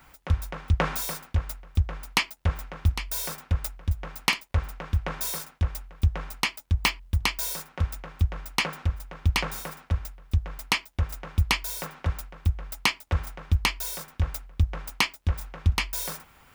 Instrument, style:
drum kit, latin